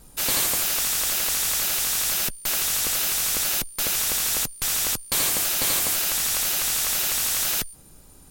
these are from LSDJ V 3.6 Compliments of a friend in Scotland.
Song 1 - 130 BPM
Song 2 - 110
Song 3 - 140
Take them and EnjoI the rush~!
gameboy, melodies, construction, nanoloop, littlesounddestructionjockey, lsdj, drums